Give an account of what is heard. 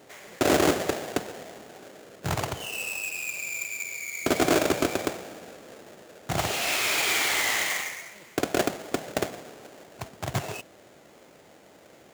Part of a firework display. Can hear roman candles with screamer units, and the launch and burst of shells. You may wish to turn up the bass and wear headphones! Now geotagged at last - thanks for all the comments!